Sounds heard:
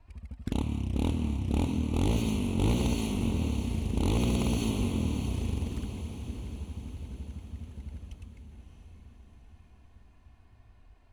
motorcycle, motor vehicle (road), vehicle